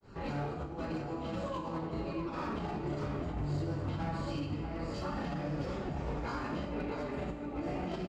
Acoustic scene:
crowded indoor